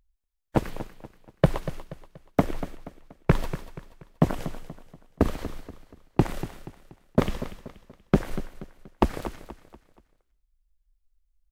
Footsteps Mountain Boots Rock Walk Sequence Mono
Footsteps Walk on Rock (x20)- Mountain Boots.
Gear : Rode NTG4+
boots, foot